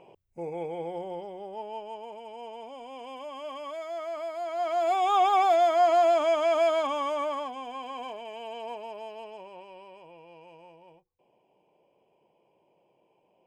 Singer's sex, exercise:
male, scales